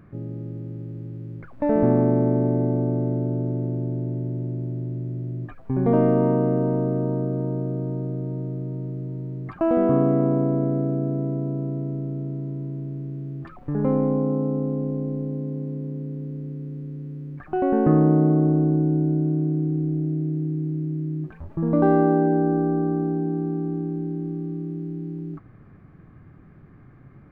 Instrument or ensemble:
electric guitar